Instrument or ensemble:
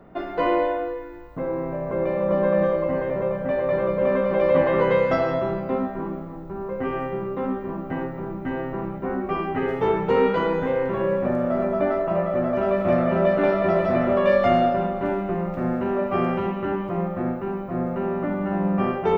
solo piano